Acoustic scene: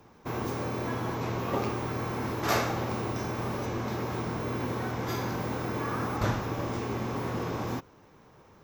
cafe